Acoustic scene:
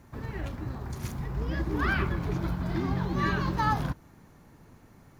residential area